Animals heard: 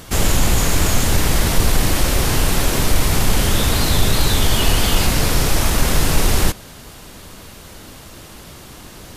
Black-and-white Warbler, Veery